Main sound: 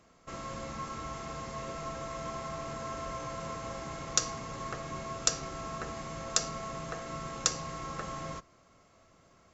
valve